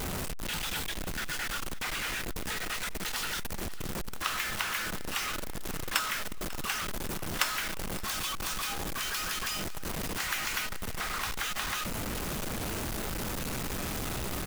Typewriter typing test (typewriter turned off)
Typing sounds from my IBM Electric Typewriter Model 85 (the model 65 and 95 use the same keyboard module and will sound the same) with the typewriter turned off. I flip both power switches as well as push several non-keyboard buttons before I begin typing. This typewriter uses capacative buckling switches (model F) but with a keyboard assembly more similar to the membrane buckling spring keyboard (model M.)
keyboard, keystroke, mechanical, typewriter, typing, vintage